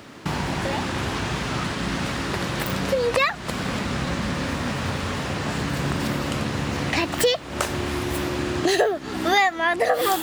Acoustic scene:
residential area